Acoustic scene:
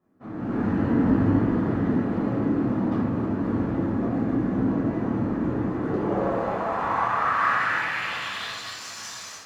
street